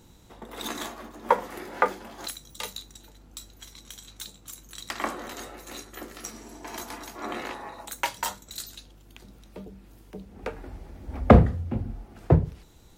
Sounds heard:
keychain, wardrobe drawer open close